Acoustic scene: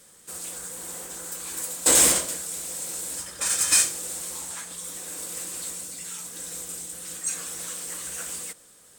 kitchen